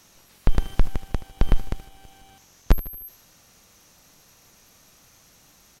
These are TR 505 one shots on a Bent 505, some are 1 bar Patterns and so forth! good for a Battery Kit.
beatz, bent, circuit, drums, glitch, hammertone, higher, hits, than